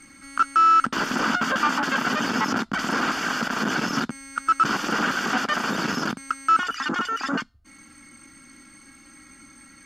Bend Deluxe
A series of glitches from a circuit bent toy guitar, recorded shortly before the circuit blew.
Circuit-Bending, Circuit-Bent, Glitch, Malfunction